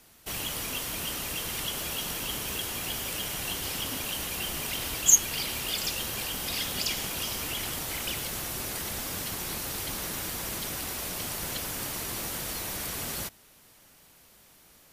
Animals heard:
Speckle-fronted Weaver